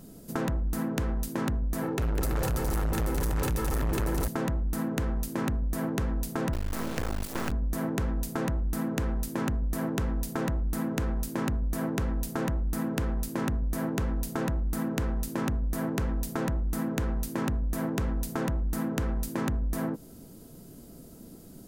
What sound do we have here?
DrumBass 80sUpdown Am 120BPM
Actually, it's a little bit of a sound package. But sharing is always good. My drum bass sounds can be used in house, nu-disco and dance pop projects. Obviously when I was listening, I felt that these sound samples were a bit nostalgic. Especially like the audio samples from the bottom of pop music early in the 2000s. There are only drum bass sound samples. There are also pad and synth sound samples prepared with special electronic instruments. I started to load immediately because I was a hasty person. The audio samples are quite lacking right now. There are not many chord types. I will send an update to this sound package as soon as I can. Have fun beloved musicians :)
nu-disco, club, loop, soundesign, house, rhytyhm, programmed, chord